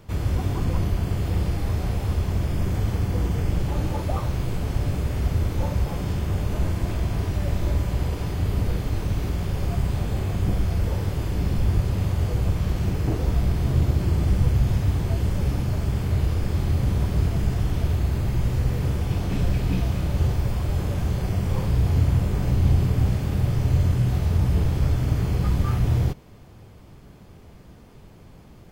Night sounds recorded in the countryside near Moscow. Dog barking, human voices, a bit of drunk laugh and scream. a car passes nearby and train at the background. complete with the sounds of a plane flying in the sky and the night activity of insects. 18th august 2013, 23:00 pm
recorded with Tascam dr-40 (built-in mics).